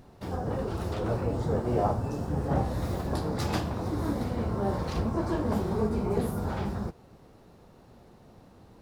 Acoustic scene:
crowded indoor